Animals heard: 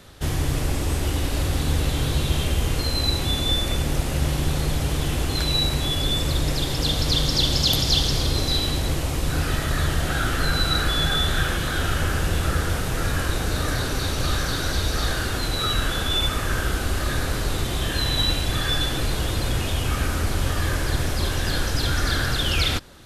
American Crow, Black-capped Chickadee, Ovenbird, Red-eyed Vireo, Veery